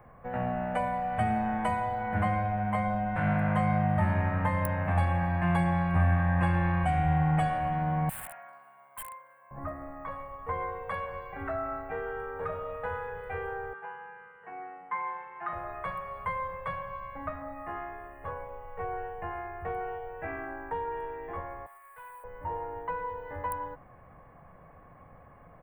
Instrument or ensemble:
solo piano